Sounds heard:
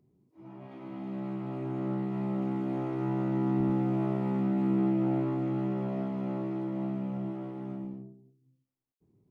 bowed string instrument, musical instrument, music